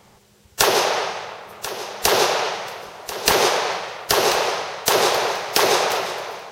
kimber 1911 shooting
This is the sound of me shooting a Kimber 1911 .45 pistol